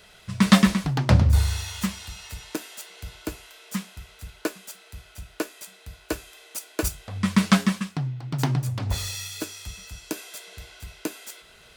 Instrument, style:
drum kit, latin